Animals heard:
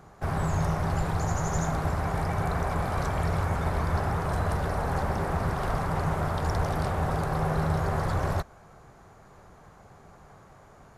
Black-capped Chickadee, Tufted Titmouse